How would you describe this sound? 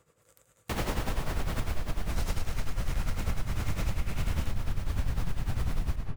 Water evaporating once dropped onto a hot pan - take 2.
steam, evaporate, ice, kitchen, hiss, water